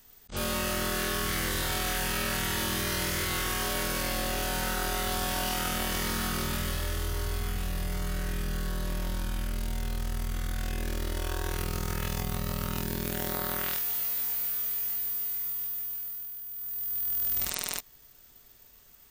Sounds intended for a sound experiment.
derived from this sound:
Descriptions will be updated to show what processing was done to each sound, but only when the experiment is over.
To participate in the sound experiment:
a) listen to this sound and the original sound.
b) Consider which one sounds more unpleasant. Then enter a comment for this sound using the scores below.
c) You should enter a comment with one of the following scores:
1 - if the new sound is much more unpleasant than the original sound
2 - If the new sound is somewhat more unpleasant than the original sound
3 - If the sounds are equally unpleasant. If you cannot decide which sound is more unpleasant after listening to the sounds twice, then please choose this one.
4 - The original sound was more unpleasant
5 - The original sound was much more unplesant.
Dare-26, databending, experimental, image-to-sound, sound-experiment, unpleasant